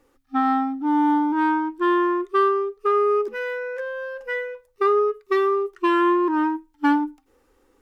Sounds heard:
wind instrument and woodwind instrument, musical instrument, music